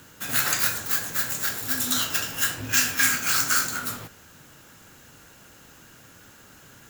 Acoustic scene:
restroom